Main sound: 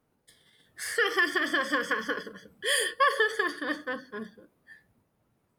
laughter